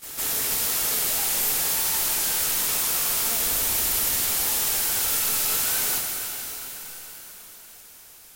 This Sound I Create This In Audacity
hi
Radio, Noise, Sound, Static, Hurricane, Warning